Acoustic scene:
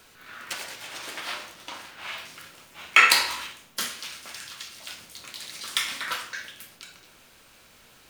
restroom